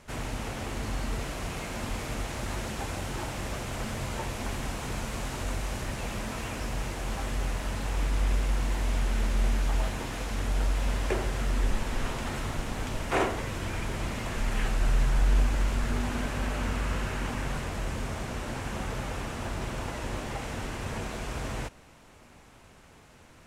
Rain3 in Tallinn
Recording by my Neumann TLM102 inside room, near opened window
Weather, Rain, Wind